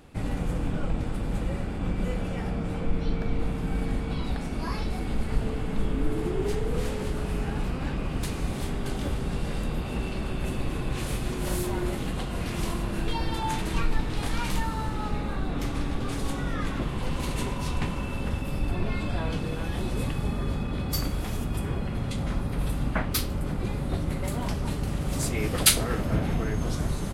Tren Int. Train Gente Hablando Español
Espaol, Gente, Hablando, Int, Train, Tren